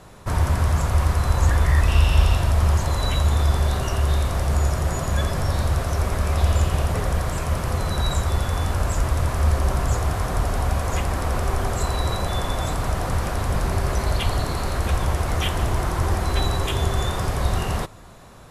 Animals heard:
Black-capped Chickadee, Red-winged Blackbird, Song Sparrow, unidentified bird